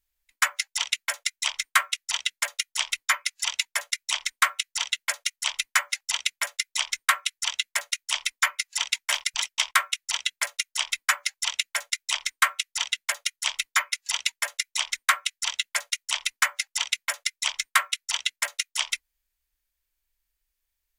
Clockwork-loop-16bars
I needed for one of my upcoming tracks a drumloop that would fit in a feeling of the stressed times we live in.